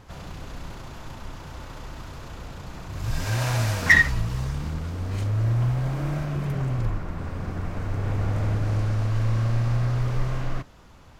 peugot 206 car interior open window accelerating aggressively and driving hastefully
Recorded with a Sony PCM-D50 from the inside of a peugot 206 on a dry sunny day with open window.
Waiting at traffic light, then driver hits the gas the tires squeak and some other cars passing by.
squeaky, open, 206, tire, squeak, aggressively, peugot, accelerating, window, interior, tires, car